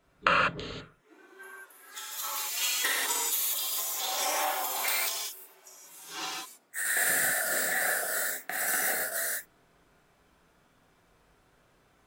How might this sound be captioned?
This track contains 5 sounds. The first is slowed down, but keeps the original pitch. The second crossfades in and is cut and spliced. The third sound has a lowered pitch, but maintains it's original speed. The fourth is reversed and has a raised pitch, but a maintained speed. The fifth is sped up and the pitch is not maintained (so it's raised itself). These manipulations were made using the software "Reaper". The original sounds were created by tapping a pen on a table, swishing water in a water bottle, tapping a metal table and by scratching the microphone. This was recorded with the built in microphone on a macbook pro and edited on reaper.